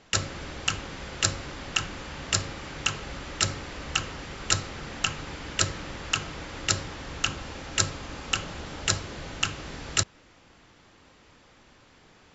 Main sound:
valve